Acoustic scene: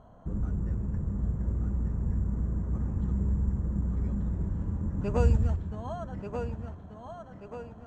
car